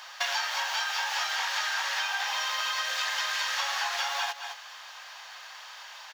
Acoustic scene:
park